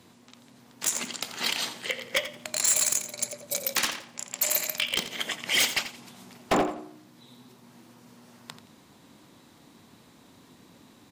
Shaking pills on a glass bottle, opening and closing the bottle
bottle, pills